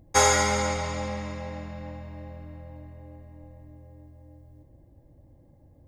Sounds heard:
crash cymbal, cymbal, percussion, musical instrument, music